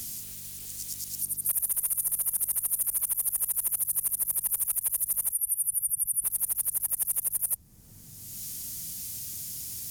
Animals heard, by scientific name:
Pholidoptera frivaldszkyi